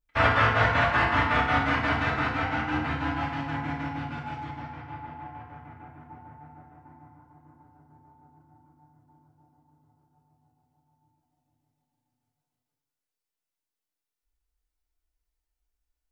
Take Off mono
the spaceship has left the planet.